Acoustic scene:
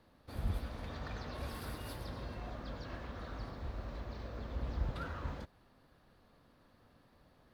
street